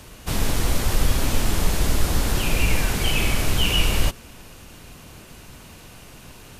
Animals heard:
American Robin